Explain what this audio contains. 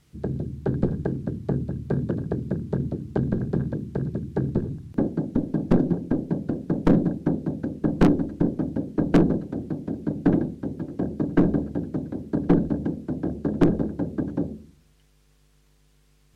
short rhytm and drum bits. Good to have in your toolbox.